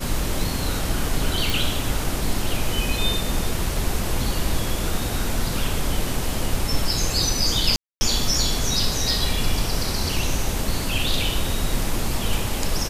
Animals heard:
Black-throated Blue Warbler, Common Yellowthroat, Eastern Wood pewee, Indigo Bunting, Red-eyed Vireo, Wood Thrush